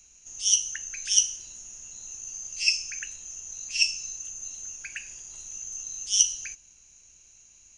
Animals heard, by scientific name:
Dendropsophus minutus, Leptodactylus podicipinus